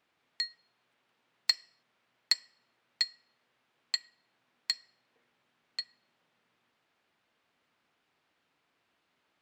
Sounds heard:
chink and clink, glass